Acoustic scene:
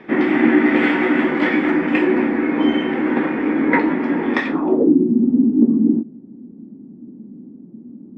park